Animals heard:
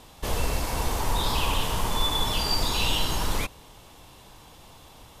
Blue-headed Vireo, Hermit Thrush, Scarlet Tanager